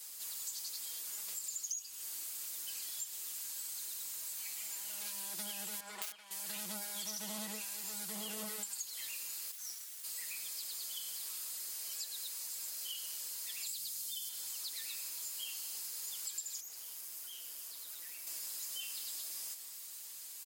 Summer on the Finger Lakes Trail, Upstate New York, 2020
Taken at 8AM on a hot and sunny summer morning. Recorder (Tascam DR 40) was placed in a tree at the edge of a field.
birds, buzzing, countryside, farm, field, field-recording, insects, nature, rural